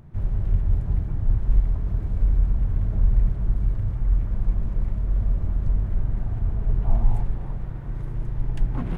Ambience INT car drive traffic bridge audi quattro windows close rain drops on window (lisbon portugal)
Field Recording done with my Zoom H4n with its internal mics.
Created in 2017.
Ambience, audi, bridge, car, close, drive, drops, INT, lisbon, portugal, quattro, rain, traffic, window, windows